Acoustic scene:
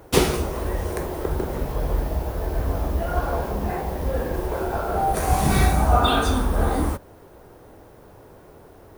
elevator